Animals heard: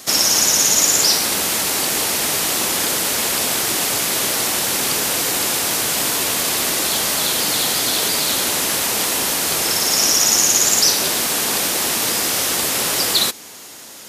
Northern Parula, Ovenbird